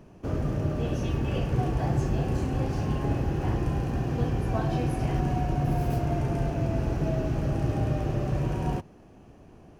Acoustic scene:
subway